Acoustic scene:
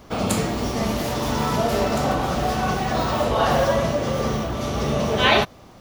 cafe